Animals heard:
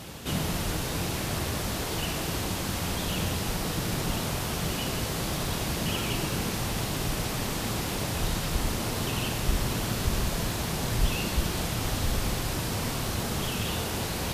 Red-eyed Vireo